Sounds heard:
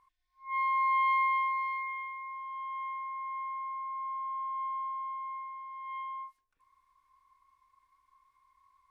wind instrument and woodwind instrument, musical instrument, music